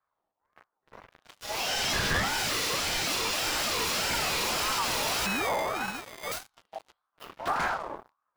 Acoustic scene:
restroom